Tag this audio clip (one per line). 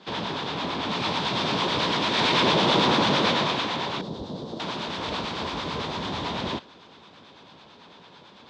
waves
heavy
beach